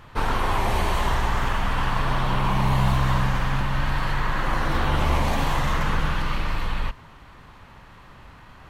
Traffic, Small Town
Sound of a intersection midday, traffic noises
ambience, city, field-recording, small-town, street, traffic